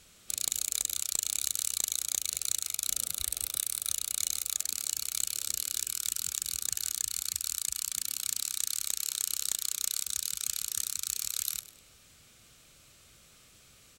This is the sound of me reeling in a Orvis fly fishing reel